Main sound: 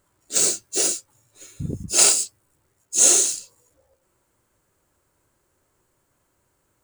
sniff